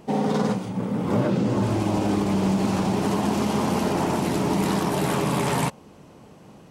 A second recording of Nascar Ambience - less than a dozen Nascar racecars starting and you hear one drive by. This was recorded on March 27 1998 in the pit area of Texas Motor Speedway. The event was a Team Texas Driving school - where participants are able to drive real Nascar racecars. The sounds were recorded along with video footage on a Beta SP camcorder using a single Sennheiser short gun directional microphone. It was digitally captured with an M-Audio Delta soundcard from the BetaSP source tapes.